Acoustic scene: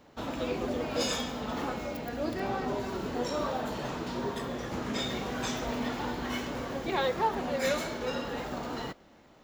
crowded indoor